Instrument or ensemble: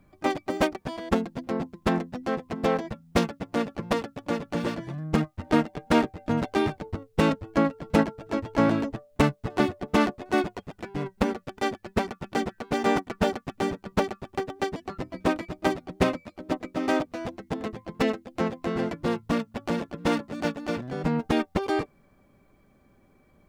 acoustic guitar